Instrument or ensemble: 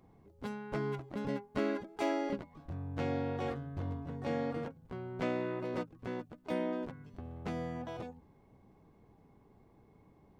acoustic guitar